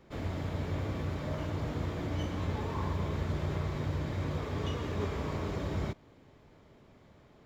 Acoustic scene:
subway station